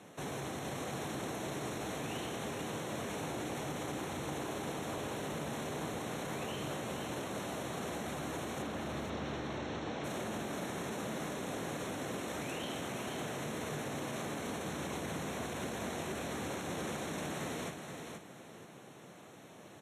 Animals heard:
Great Crested Flycatcher